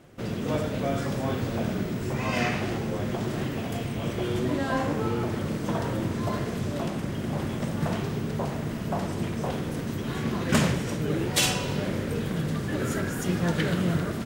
Airport Lounge Brisbane 2
Ambient sounds of terminal lounge. Recording chain: Panasonic WM61-A microphones - Edirol R09HR